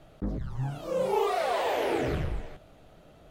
Pod Engine 3
A collection of Science Fiction sounds that reflect Alien spacecraft and strange engine noises. The majority of these noises have a rise and fall to them as if taking off and landing. I hope you like these as much as I enjoyed experimenting with them.
Alien, Electronic, Futuristic, Futuristic-Machines, Landing, Mechanical, Noise, Sci-fi, Space, Spacecraft, Take-off, UFO